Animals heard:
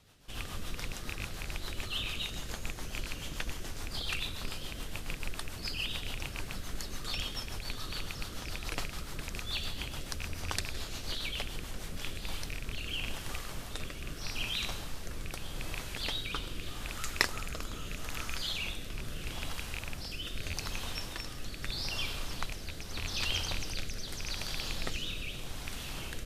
American Crow, Black-and-white Warbler, Indigo Bunting, Ovenbird, Red-eyed Vireo